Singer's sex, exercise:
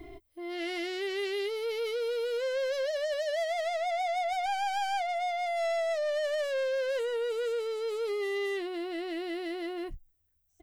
female, scales